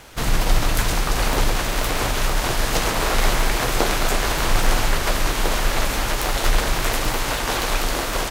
Rain thunder garden
Summer storm, with rain, hail and thunder. Recorded with a Soundfield ST250 a 90º Fig 8 (Blumlein) microphone and Sound Devices 722 recorder
blumlein, ST250, thunder, summer, rain, garden, Soundfield, ambisonic, august, hail